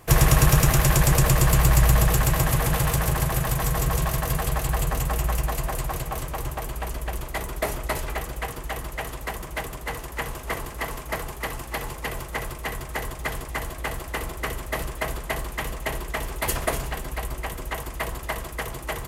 sound of an old Eicher tractor
the model is ED 13/Ie (a) from 1957
one cylinder diesel engine
air cooled
10 kW
1,29 litre engine displacement
recorded in a barn
sound-museum, machine, tractor, field-recording, Eicher, engine